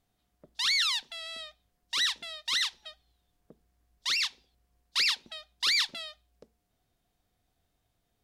Squeeky Toy
Sound of dog chew/squeaky toy being squeaked